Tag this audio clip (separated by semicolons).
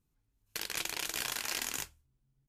tube; popping; hollow; bendy; toy; snaps; bendable; pop; noise-maker